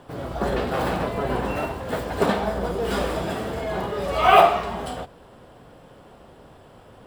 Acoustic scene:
crowded indoor